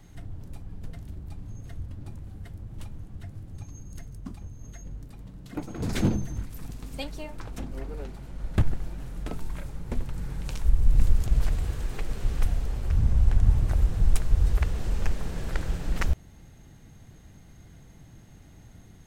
The sound here is of a university shuttle service within its campus.
Door, Free, Ride, Road